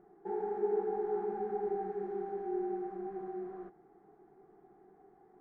Space Sweep 04
This sample is part of the “Space Sweeps” sample pack. It is a 1:36 minutes long space sweeping sound with frequency going from high till low. Deep space atmosphere. A bit metallic. Created with the Windchimes Reaktor ensemble from the user library on the Native Instruments website. Afterwards pitch transposition & bending were applied, as well as convolution with airport sounds.